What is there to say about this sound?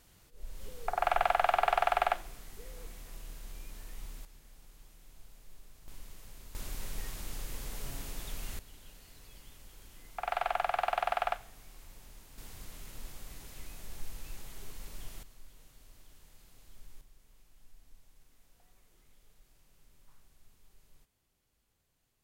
FX WOODPECKER
This is a woodpecker pecking at a tree recorded in the south of France (Le lot). Enjoy it!
pecking, bird, nature, woodpecker, forrest, ambience, field-recording